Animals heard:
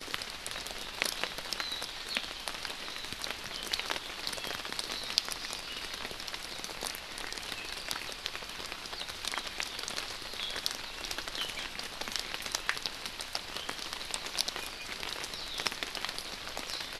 Warbling White-eye